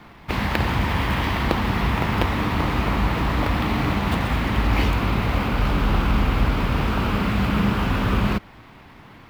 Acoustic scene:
street